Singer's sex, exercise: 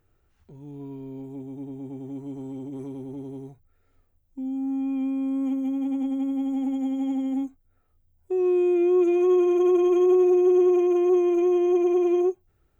male, long tones